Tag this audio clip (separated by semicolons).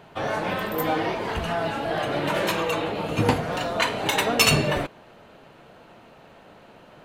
ambient; ambience; vessels; soundscape; cafe; people; cash; lunch; cafeteria